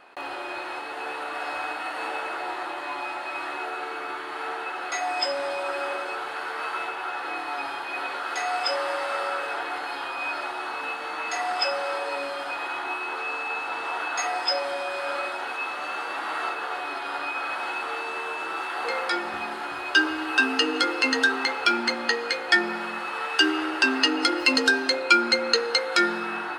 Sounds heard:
bell ringing, phone ringing, vacuum cleaner